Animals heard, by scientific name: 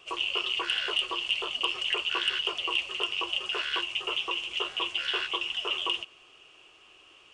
Boana faber, Elachistocleis bicolor, Physalaemus cuvieri, Scinax perereca, Sphaenorhynchus surdus